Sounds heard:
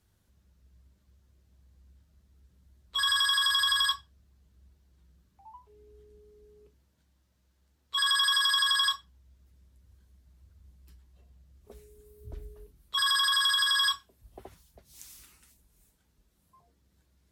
phone ringing